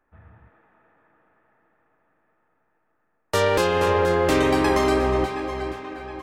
intros,outros and effects.
Sounds by Frankun.
Synth:Ableton live,silenth1.